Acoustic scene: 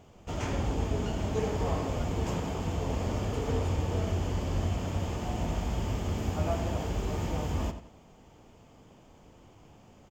subway station